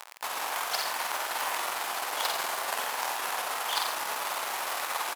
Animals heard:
House Finch